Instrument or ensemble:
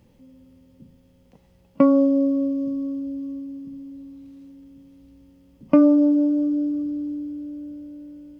electric guitar